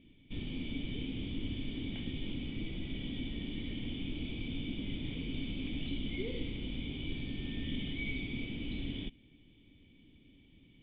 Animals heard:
Amazonian Motmot, Black-faced Antthrush, Hauxwell's Thrush, Spot-winged Antshrike